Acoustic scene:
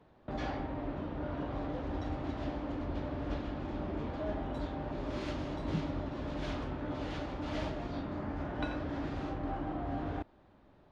restaurant